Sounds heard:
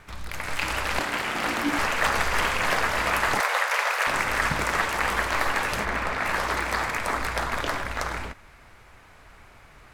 applause, human group actions